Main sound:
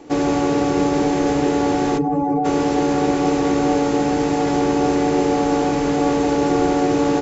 fan